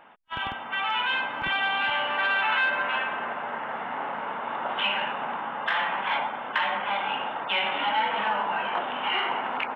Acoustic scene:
subway station